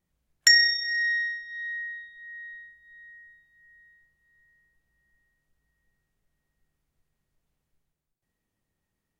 Hand Bells, A#/Bb, Single
A single hand bell strike of the note A#/Bb.
An example of how you might credit is by putting this in the description/credits:
The sound was recorded using a "H1 Zoom V2 recorder" on 15th March 2016.
A, A-sharp, Bb, bells, bright, instrument, percussion, sharp, single